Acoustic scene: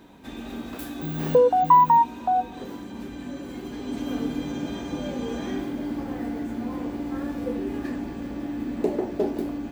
cafe